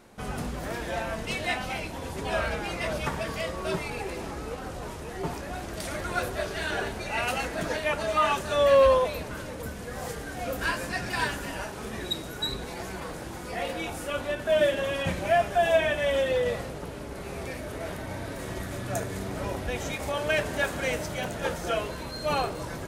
Italian market in October 1999 "campo de fiori